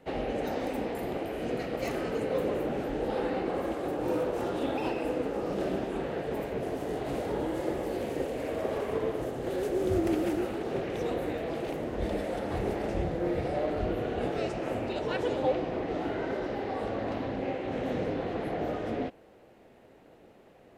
US Shopping mall (Great Lakes Crossing) - internal
The Great Lakes shopping mall main thoroughfare on a Saturday afternoon, passing traffic